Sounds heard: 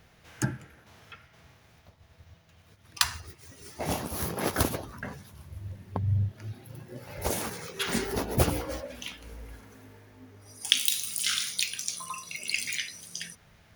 light switch, running water